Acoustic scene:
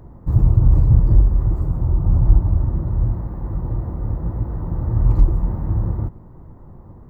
car